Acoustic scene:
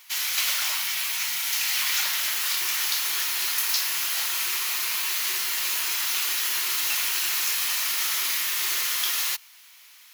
restroom